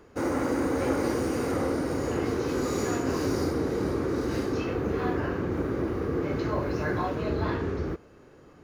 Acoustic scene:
subway